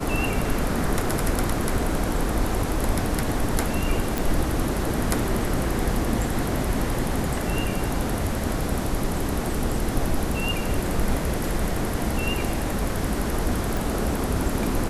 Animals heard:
Tufted Titmouse